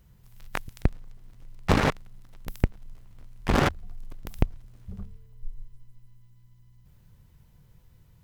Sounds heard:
crackle